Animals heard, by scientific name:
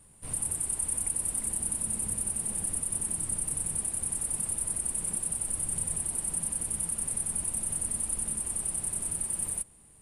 Tettigonia viridissima